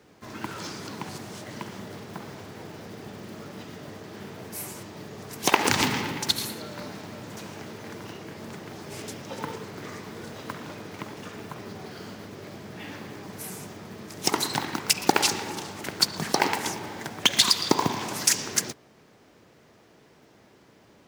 tennis match
Mixed for broadcast, stereo fx from ATP tennis tournament in Rotterdam, netherlands.
sennheiser 416 mics on playing field, AT stereo shotgun from under umpire chair aimed at net, 4 neuman km140 mics for crowd reaction..
atp, sports, tennis, match, broadcast, effects